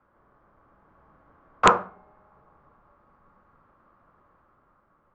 rotary swich relay
Stereo recording of a rotary on/off switch in the boiler room connected to some relay (double click heard). Very decent quiet noise of the boiler room in background. Recorded from approx. 1,5m. Recorded with Sony PCM-D50, built-in mics, X-Y position.